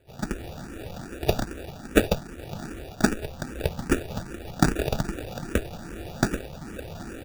keyboard clicks
this is a key-board sound for: lego brick films, clay-mation, and other stuff